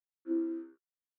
a user interface sound for a game